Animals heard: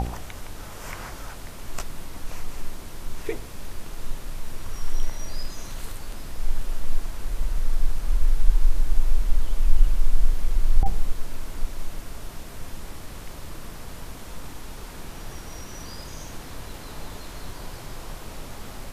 Black-throated Green Warbler, Yellow-rumped Warbler